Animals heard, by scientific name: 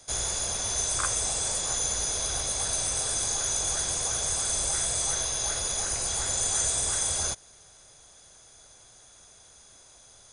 Leptodactylus notoaktites, Phyllomedusa distincta